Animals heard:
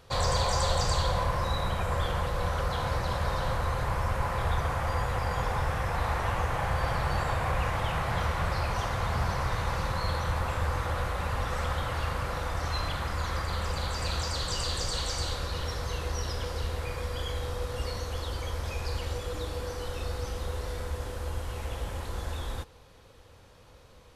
Gray Catbird, Ovenbird